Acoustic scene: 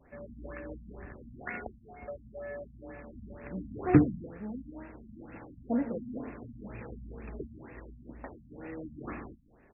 crowded indoor